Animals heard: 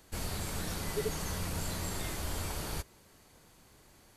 Andean Motmot